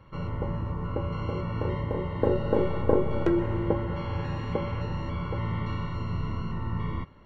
20140221 nektar free daiko improv
Cross-ethnic-electro, Nektar-P6, Blue-synth, FL-Studio, Rob-Papen